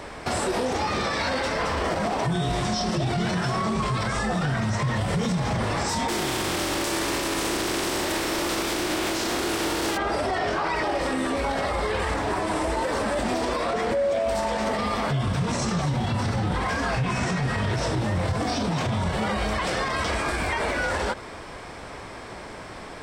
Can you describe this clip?
funfair France ambiance
A large fun fair in Lyon France. In the middle of several attractions for kids. Noises, barker, people screaming in the background. Stereo. Recorded with a Marantz PMD 660, internal mic.